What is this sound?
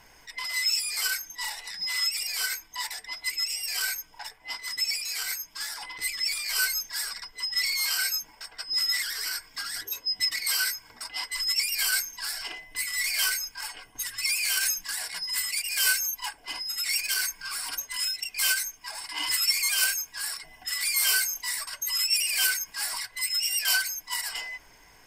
Meat Grinder04M
I recorded these sounds made with a toy meat grinder to simulate a windmill sound in an experimental film I worked on called Thin Ice.Here is some medium speed squeaking.
416, metal, mono, squeaking, using, dat, recorded, toy